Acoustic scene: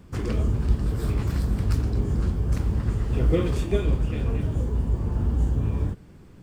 crowded indoor